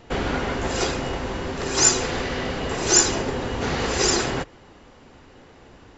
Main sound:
slide rail